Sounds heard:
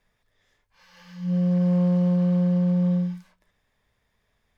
wind instrument and woodwind instrument, musical instrument, music